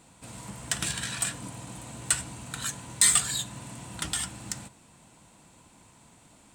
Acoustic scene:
kitchen